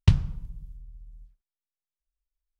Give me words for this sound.
Kick Of God Wet 008
set, kick, god, realistic, pack, kit, drum, drumset